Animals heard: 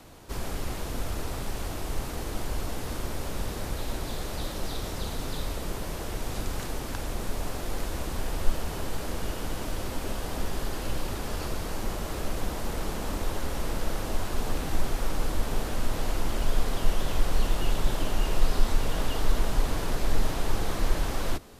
Ovenbird, Purple Finch